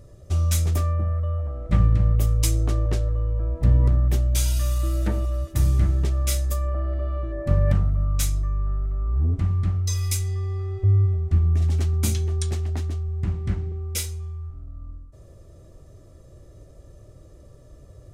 A loop culled from an unfinished song, recorded in early 2011.